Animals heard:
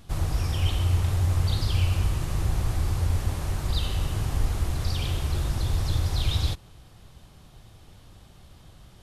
Ovenbird, Red-eyed Vireo